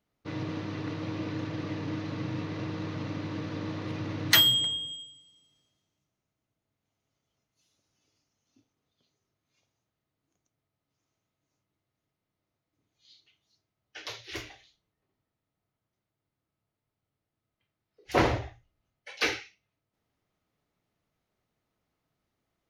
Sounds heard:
microwave, window open close